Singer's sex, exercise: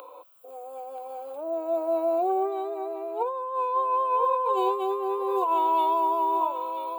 male, arpeggios